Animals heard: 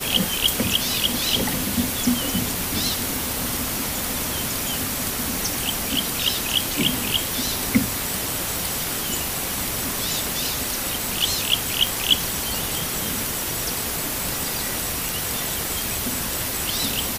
Eastern Violet-backed Sunbird, Yellow-breasted Apalis